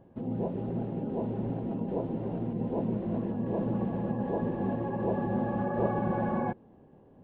Hidden Track #27
All sounds and samples are remixed by me. A idea would be using this sound as a hidden track that can be heard on some artists music albums. e.g. Marilyn Manson.
voice, alien, weird, vocoder, processed, noise, hidden, electric, sample, atmosphere, experimental, ambience, electronic, effect, end, distortion, track